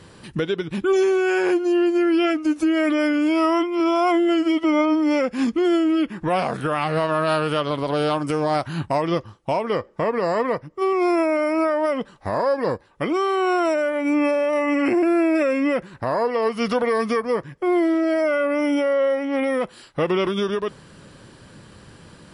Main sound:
laughter